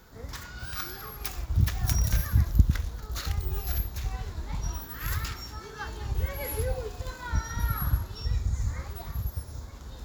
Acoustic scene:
park